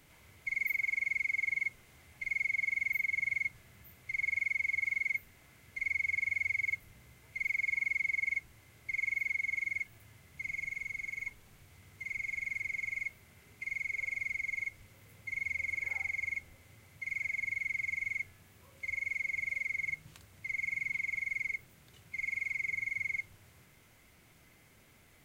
20161030 cold.cricket.71
During a (relatively) cold night, a lonely cricket chirps softly. Dog barkings in background. Audiotechnica BP4025 > Shure FP24 preamp > Tascam DR-60D MkII recorder. Aceña de la Borrega (Extremadura, Spain)